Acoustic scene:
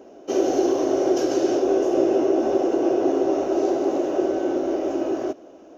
subway station